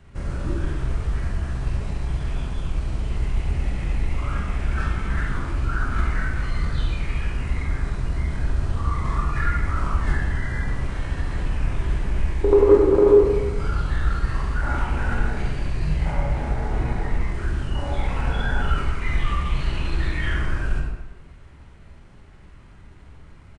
3D DIY binaural dummy head recording. Intended for headphone listening.
Bird sounds from my garden and adjoining woods around dawn this morning, notably a woodpecker pecking wood.
Other sounds - cat meowing at me (back, near start), airliner (back left to front right ~10km+,), pigeon flapping wings (inc. up, towards end), train (right ~2km.), scafolding? being moved, and some traffic (right ~1km.) Woods mainly front and left, house and hillside behind, town right (1-2km.),slightly down.
Very demanding soundstage to reproduce with wide range of distances, directions, and frequency bands. Some sounds have very limited bandwidth (eg. HF air attenuation at 1Km.+ ) making localization more tricky. Good test for headphone imaging.
Best on headphones, but works quite well on stereo speakers.
Roland Quad Capture to PC.
Unfortunately there is some audible hiss from new aux. mics, if played too loud.